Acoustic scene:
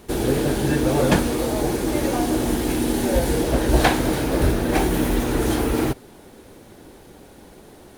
cafe